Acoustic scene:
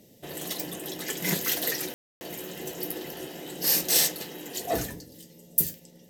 restroom